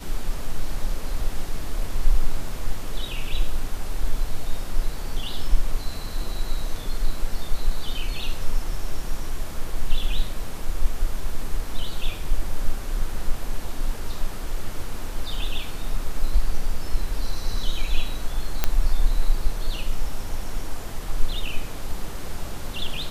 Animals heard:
Black-throated Blue Warbler, Red-eyed Vireo, Winter Wren